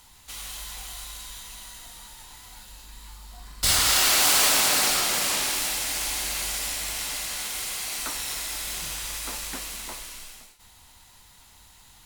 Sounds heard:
hiss